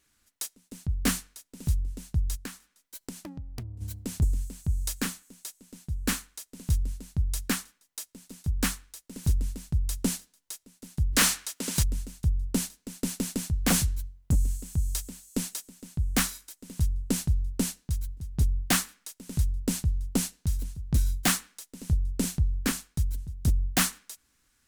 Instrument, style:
drum kit, funk